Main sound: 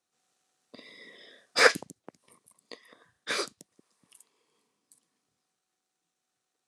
sneeze